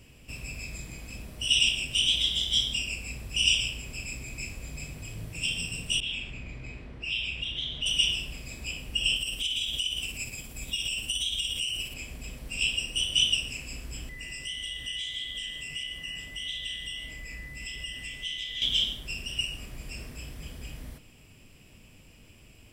Some cacomixtles (ringtail) make their characteristic noise at night, in the suburbs of Mexico City.
Sennheiser Ambeo Smart Headphones, Noise reduction and normalization on Audacity.